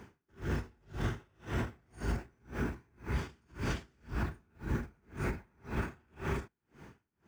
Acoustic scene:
residential area